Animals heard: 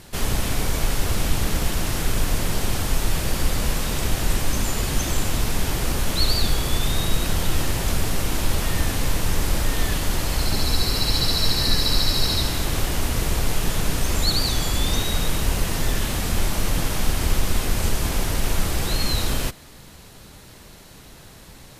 Blackburnian Warbler, Eastern Wood pewee, Pine Warbler